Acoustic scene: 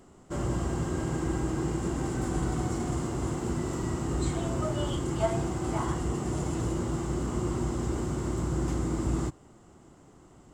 subway